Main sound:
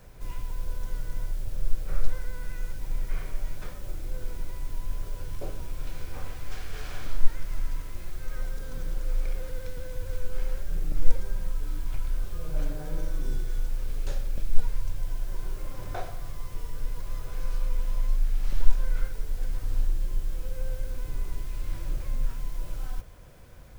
mosquito